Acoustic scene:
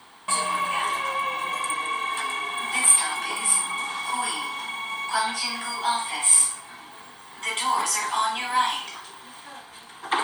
subway